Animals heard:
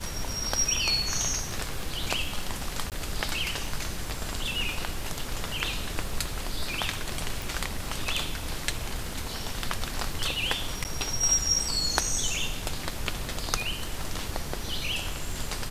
Black-throated Green Warbler, Blackburnian Warbler, Red-eyed Vireo